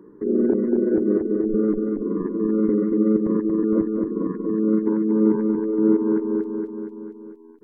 Patch #34 - Higher pitched version of Organ A3. >> Part of a set of New Age synths, all made with AnologX Virtual Piano.